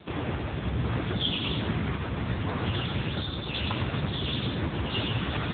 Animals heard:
Red-eyed Vireo